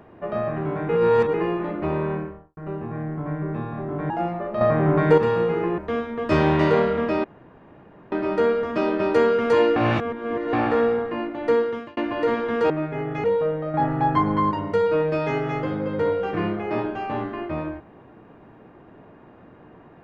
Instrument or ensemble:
solo piano